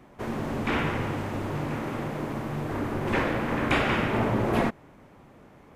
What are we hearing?
Wind in city 2
This is recording of wind in city. Recorded at silent evening with Tascam DR-05.